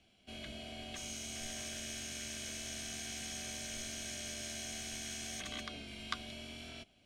Old crashed hard drive
ambient, computer, disk, drive, fail, H1N, hard, hard-drive, hdd, machine, motor, rattle, scraping, Zoom